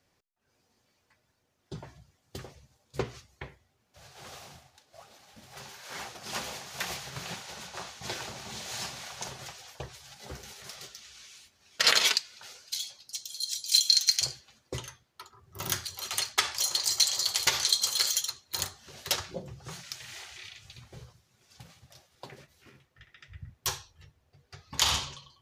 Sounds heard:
door open close, footsteps, keychain